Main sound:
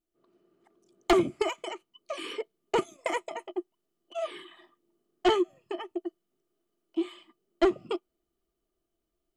laughter